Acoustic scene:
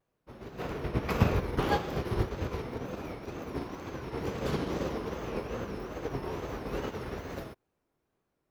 subway station